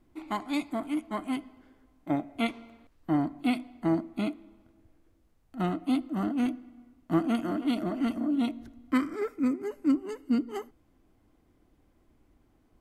Making squeaky sounds with my mouth.
Recorded with Zoom H2. Edited with Audacity.